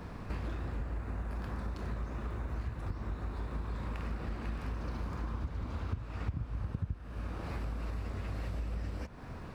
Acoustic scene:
street